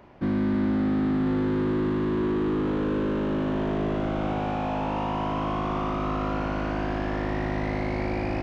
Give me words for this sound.
THE REAL VIRUS 01 - HARD FILTER SWEEP LEAD DISTOLANIA is a multisample created with my Access Virus TI, a fabulously sounding synth! Is is a hard distorted sound with a filter sweep. An excellent lead sound. Quite harsh, not for sensitive people. Enjoy!